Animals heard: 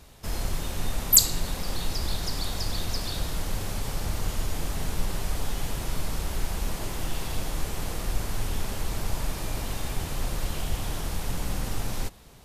Eastern Chipmunk, Hermit Thrush, Ovenbird